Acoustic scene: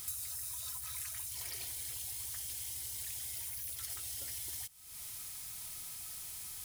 kitchen